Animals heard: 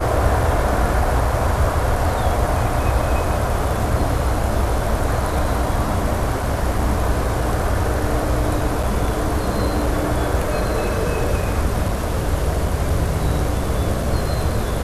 Black-capped Chickadee, Tufted Titmouse